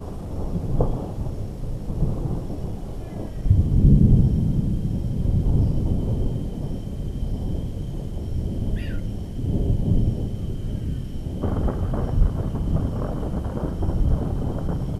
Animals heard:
Long-tailed Manakin